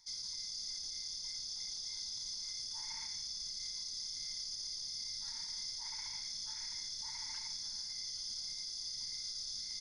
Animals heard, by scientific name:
Boana albopunctata